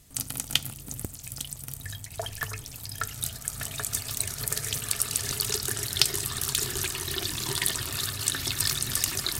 Water from kitchentap